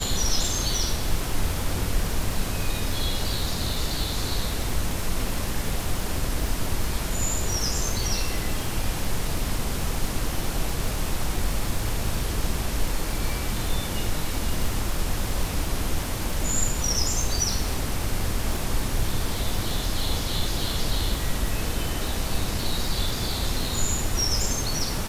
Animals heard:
Brown Creeper, Hermit Thrush, Ovenbird